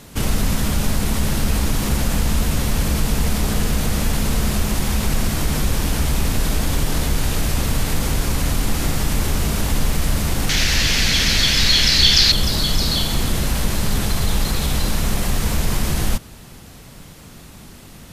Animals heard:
Ovenbird